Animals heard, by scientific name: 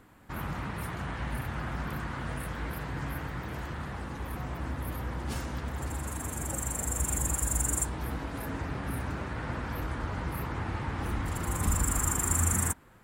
Tettigonia cantans